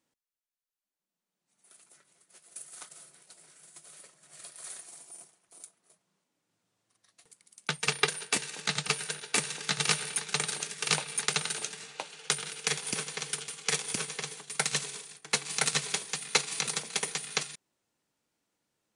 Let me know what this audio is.
Scooping up a handful of change and dropping it on a wooden table top.